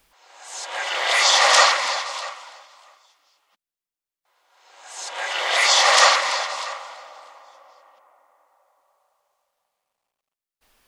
Whisper whoosh effect. My voice was recorded, then processed. Enjoy it. If it does not bother you, share links to your work where this sound was used.
Note: audio quality is always better when downloaded.